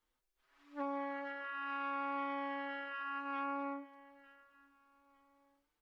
Trumpet - Csharp4
Part of the Good-sounds dataset of monophonic instrumental sounds.
instrument::trumpet
note::Csharp
octave::4
midi note::49
good-sounds-id::2856